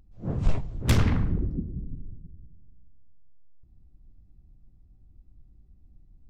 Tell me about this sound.
You hit a monster with the Encyclopedia Mortis! A woosh sound and a dull, heavy thunk.
From my short, free, artistic monster game.